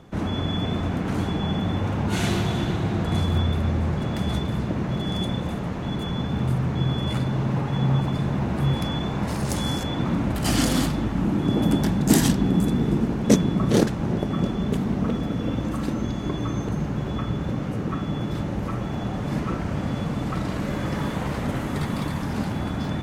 Downtown LA 03
One in a set of downtown los angeles recordings made with a Fostex FR2-LE and an AKG Perception 420.
angeles, people, traffic, field, los, downtown, ambience, city, ambient, street, urban, field-recording